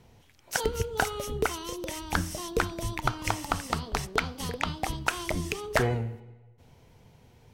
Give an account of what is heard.
mouth music with ethnic ryhthm
mouth-music, african, beat, music, rhythm, ethnic, beatbox, rap